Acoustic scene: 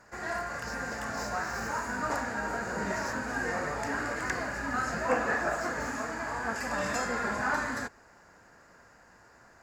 cafe